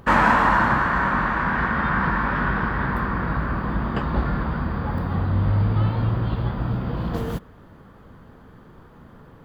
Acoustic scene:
street